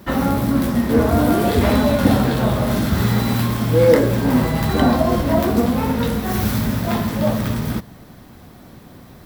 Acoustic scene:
restaurant